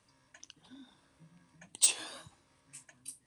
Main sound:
sneeze